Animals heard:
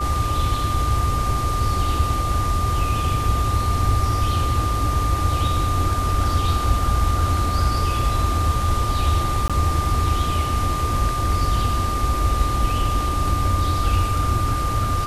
Red-eyed Vireo